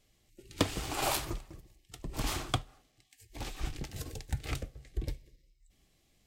Sounds of dragging a cardboard box with some dumbbells inside. Recorded on Blue Yeti.
box, cardboard